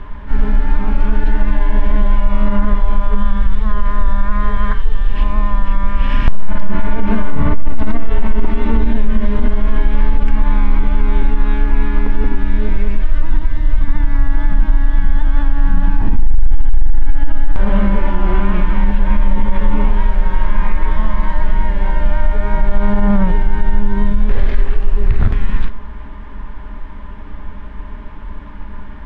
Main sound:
mosquito